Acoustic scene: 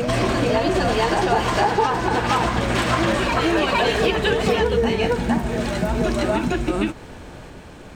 crowded indoor